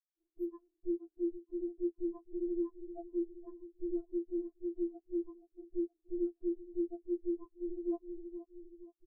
Drum pattern played on e-drums, in the fashion of industrial metal, with double kick